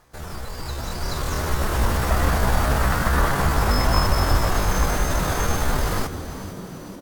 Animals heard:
Black-capped Chickadee, Chestnut-sided Warbler, Veery, White-throated Sparrow